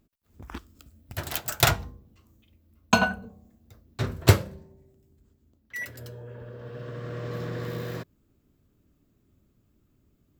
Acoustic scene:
kitchen